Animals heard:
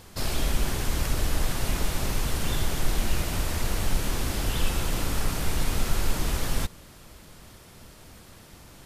Pine Warbler, Red-eyed Vireo